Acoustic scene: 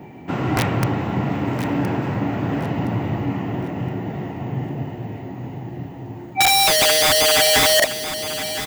elevator